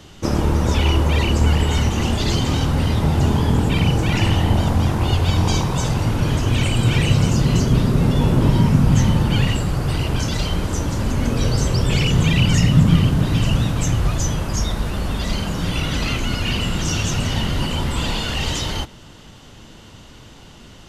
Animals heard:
Crimson-fronted Parakeet, Rufous-capped Warbler